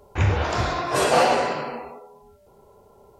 Swink-boat
Bonks, bashes and scrapes recorded in a hospital at night.
hit, hospital, percussion